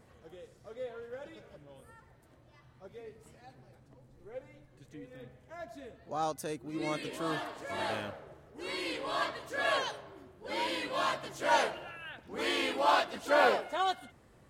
Riot Crowd Immersed in 5.1 Take 3
5, Holophone, Riot, 1, Crowd, Protest